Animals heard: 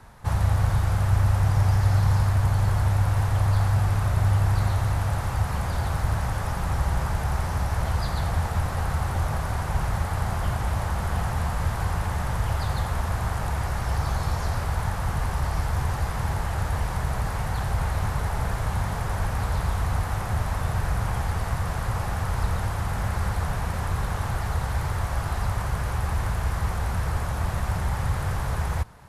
American Goldfinch